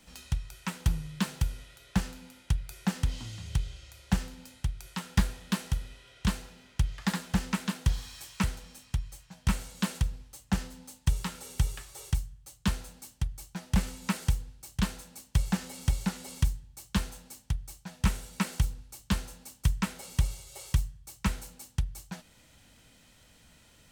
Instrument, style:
drum kit, rock